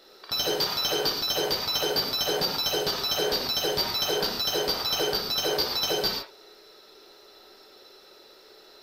Freya a speak and math. Some hardware processing.
circuit-bent, glitch, speak-and-math